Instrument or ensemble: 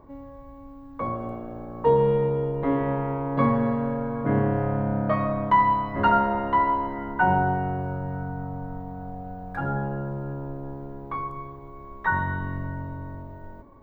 solo piano